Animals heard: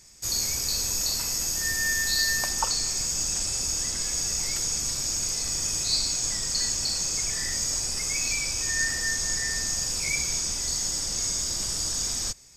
Hauxwell's Thrush